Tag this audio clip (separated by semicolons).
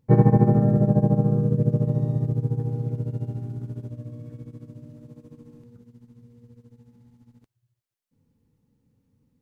acoustic; guitar; pad; trem; tremolo